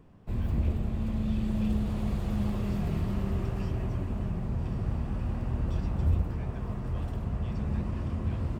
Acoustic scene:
bus